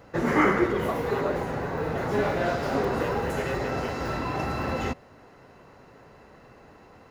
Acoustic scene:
subway station